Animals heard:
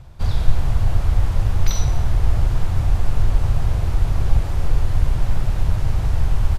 Hairy Woodpecker, Ovenbird